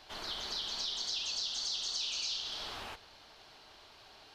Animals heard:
Ovenbird, Red-eyed Vireo